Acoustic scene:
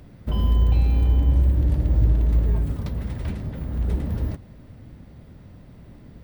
bus